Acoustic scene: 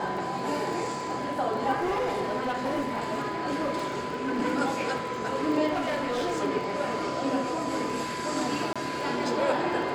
crowded indoor